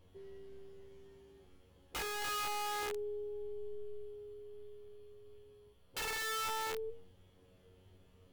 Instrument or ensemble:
electric guitar